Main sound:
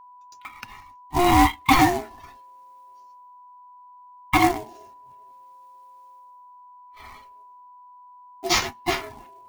cough